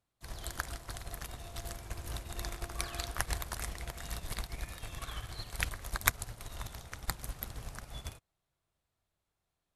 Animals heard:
Blue Jay, Blue-headed Vireo, Red-bellied Woodpecker, Wood Thrush